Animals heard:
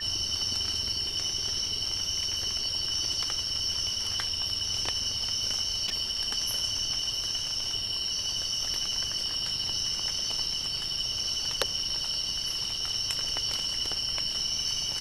White-eared Ground-Sparrow